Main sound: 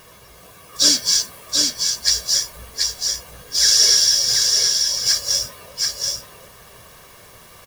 sniff